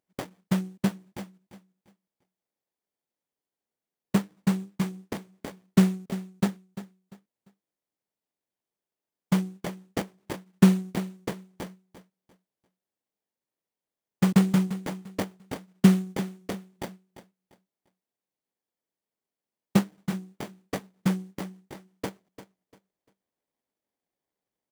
Loop Pandeiro 92
Loops of Pandeiro Samba Brazilian song... Time 92
brazil, samba, pandeiro, musica